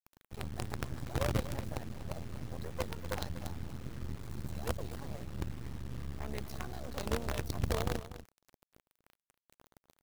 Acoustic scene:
car